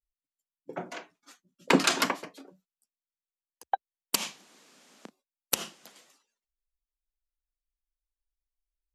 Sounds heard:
door open close, light switch